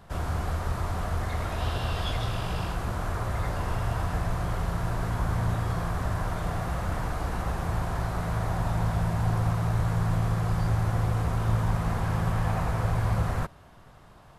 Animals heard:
Red-winged Blackbird